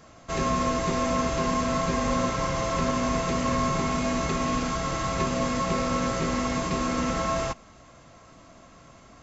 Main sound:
slide rail